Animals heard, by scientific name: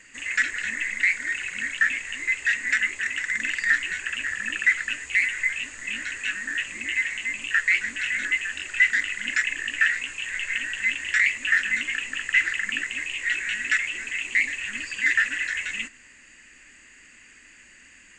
Boana bischoffi, Dendropsophus minutus, Leptodactylus latrans, Sphaenorhynchus surdus